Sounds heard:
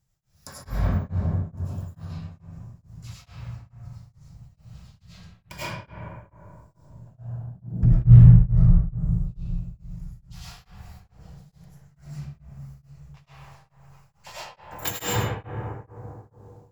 door open close, footsteps, keychain, light switch